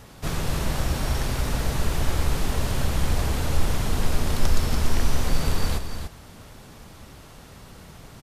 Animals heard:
Black-throated Green Warbler